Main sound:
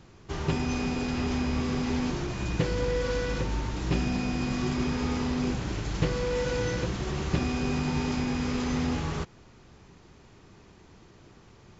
slide rail